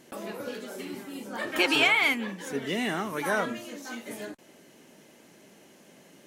I was having a last night dinner in Montréal Québec when Renaud showed me something about my new Iphone.
al, dinner, Iphone, night, Qu, Renaud